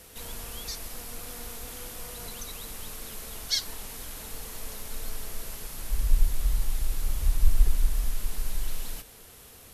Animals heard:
Eurasian Skylark, Hawaii Amakihi